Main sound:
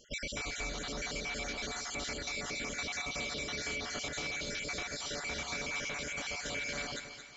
pump